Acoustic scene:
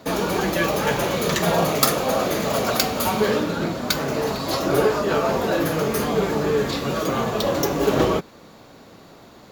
cafe